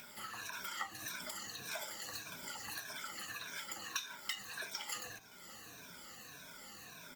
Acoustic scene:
kitchen